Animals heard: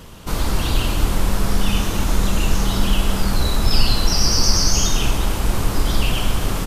Black-throated Blue Warbler, Northern Parula, Red-eyed Vireo